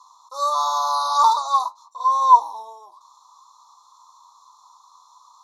facet jeczy - guy moans 01
guy moans, mic - studio projects b1
groan, groans, undead